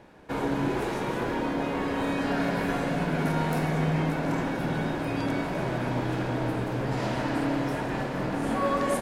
This recording is done with the roalnd R-26 on a trip to barcelona chirstmas 2013